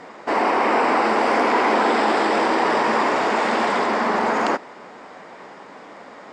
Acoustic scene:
street